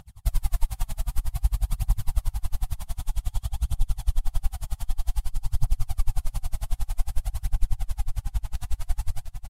Calm Ocean Breeze Simulation, created using the Zoom H1. Sound was created using water faucet, and carpet to catch ambient close sounds to create this effect. Added Pop Compression Filter and Verb. A little credit wouldn't hurt. Thank you and stay tuned for more improved sound effects.
beach, Highway, Malibu, Monica, ocean, Pacific, PCH, Rocks, Santa, seaside, shore, Splash, Wake, water, wave, waves